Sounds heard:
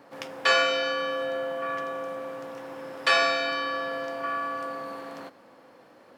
church bell, bell